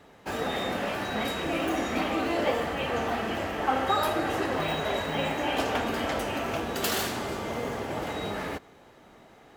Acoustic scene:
subway station